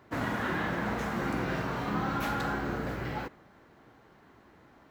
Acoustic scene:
cafe